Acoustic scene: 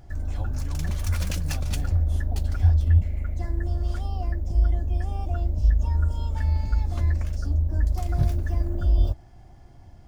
car